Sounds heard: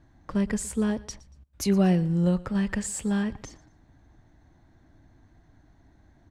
female speech and woman speaking, speech, human voice